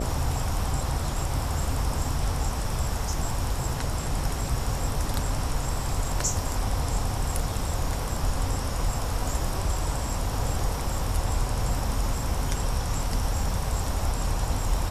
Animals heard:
unidentified bird